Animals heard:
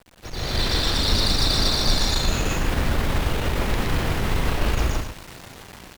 Ovenbird